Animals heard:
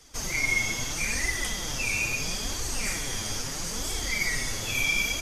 Amazonian Grosbeak, Hauxwell's Thrush, unidentified bird